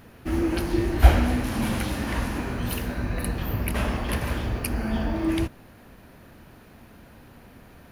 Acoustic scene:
restaurant